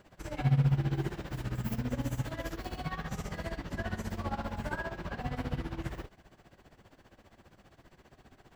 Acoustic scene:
cafe